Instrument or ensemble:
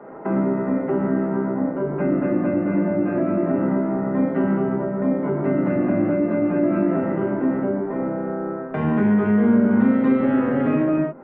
solo piano